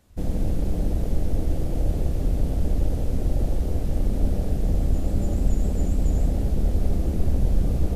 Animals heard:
Black-and-white Warbler